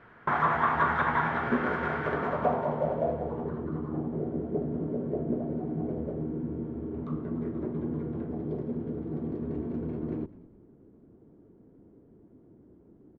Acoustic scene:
restroom